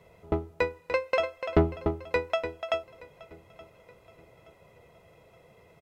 156bpm-3 saw wave- harmonizer-short delay-reverb-
loop with swing 156 beat for minute3 cut saw waveshort delay
delay, electro, loop, machine, reverb